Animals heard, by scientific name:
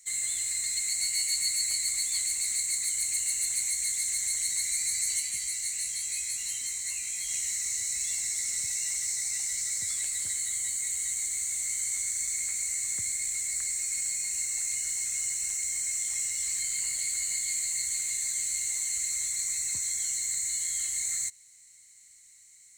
Tanna japonensis